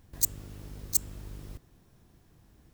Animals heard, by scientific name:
Eupholidoptera megastyla